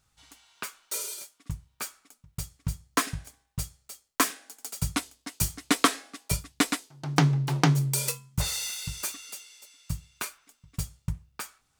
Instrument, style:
drum kit, funk